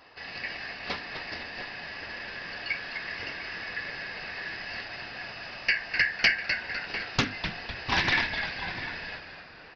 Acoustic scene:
kitchen